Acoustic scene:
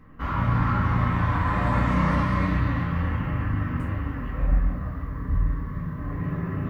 street